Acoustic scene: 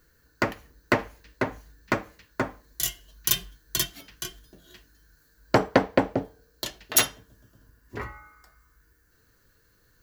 kitchen